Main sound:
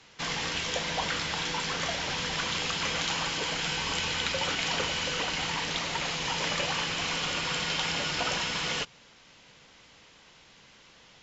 pump